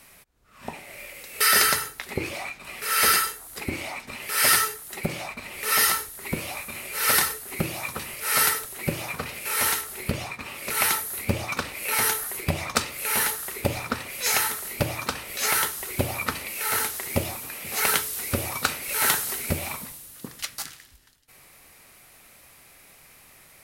inflating-tires2
On the recording you will hear small tire inflated by the pump.